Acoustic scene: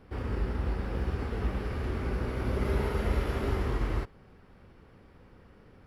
street